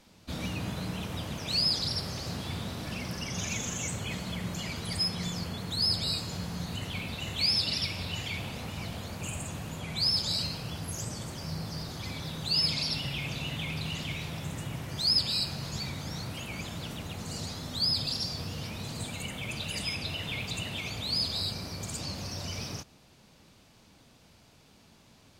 SpringEarlyMorningBirdsTWOCreekHabitatApril10th2013
This time of year is very vibrant in the woods of southern Illinois...this chorus of warblers and other similar songbirds, was recorded using my H4N recorder and the built-in microphones.
Enjoy the natural soundscape!
forest, field-recording, birds, woods